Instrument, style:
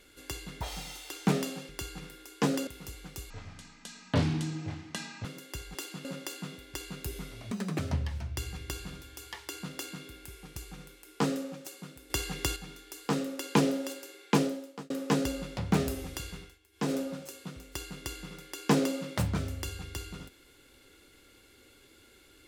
drum kit, afrocuban